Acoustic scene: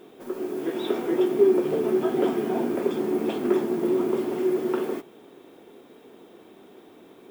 park